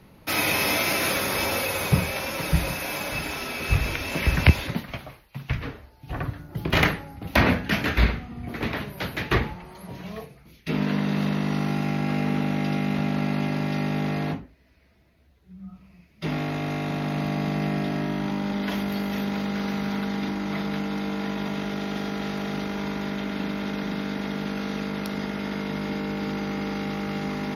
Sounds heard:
coffee machine, footsteps